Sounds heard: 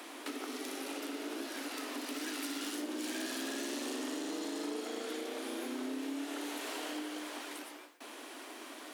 car passing by, traffic noise and roadway noise, motor vehicle (road), vehicle, engine, car